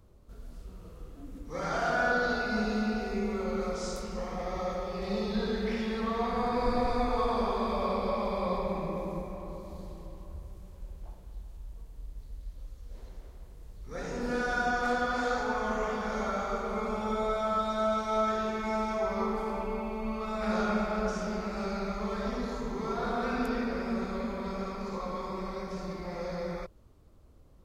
21 man praying ( Istanbul )
Istanbul recording of a prayer . There is a man close to me it was crying . Very emotional recording. It was done with dat sony pocket one and home made binaural microphones.
cry, field, istanbul, man, prayer, recording, temple